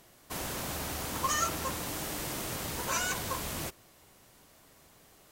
in the background
hens and roosters
in the foreground
hiss of the sirocco
through the slit in an old window